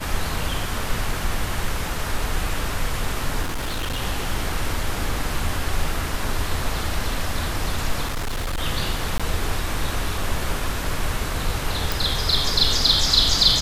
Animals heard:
Ovenbird, Red-eyed Vireo